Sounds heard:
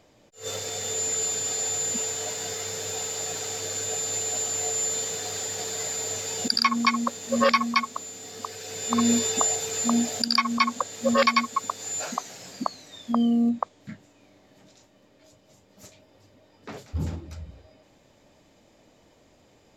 door open close, phone ringing, vacuum cleaner